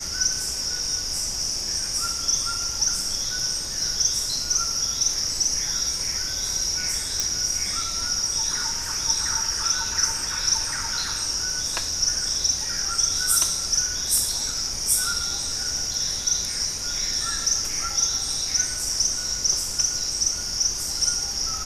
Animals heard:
Gray Antbird, Plumbeous Pigeon, Thrush-like Wren, White-throated Toucan